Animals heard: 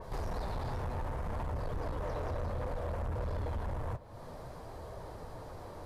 Common Yellowthroat, unidentified bird